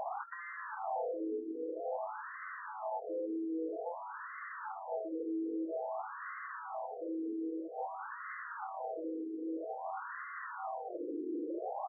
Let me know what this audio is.
Start Sounds | Free Sound Effects